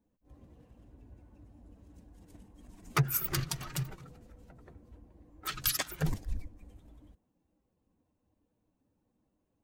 Iwans Neighbour Pica Pica
A magpie landing on my metal window ledge, because I put some hardened porridge there to lure it. It lands, picks a piece of food and flies away. It does so three times with two minutes and 15 seconds time between. I normalized the track and isolated the landing/starting parts. No noise removal.
Recorded with Zoom H2. Edited with Audacity.
bird, common-magpie, elster, Eurasian-Magpie, european-magpie, flap, hunt, land, magpie, pica-pica, snap, start, wings